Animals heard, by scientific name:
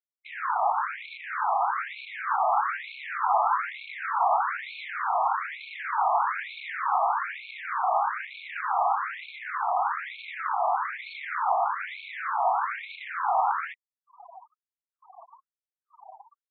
Magicicada cassini